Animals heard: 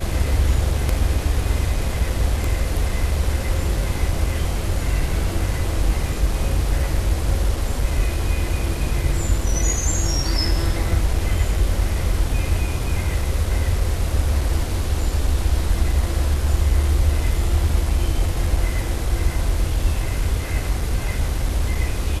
Brown Creeper, Tufted Titmouse, White-breasted Nuthatch